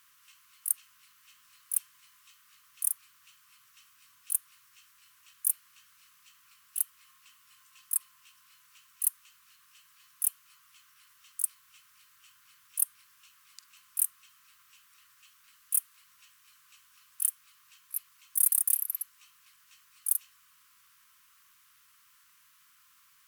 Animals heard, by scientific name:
Pholidoptera griseoaptera